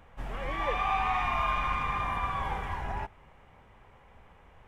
161125-002americanfootball-mono-mxl4000
American football in Lexington, Kentucky.
school, crowd, football, high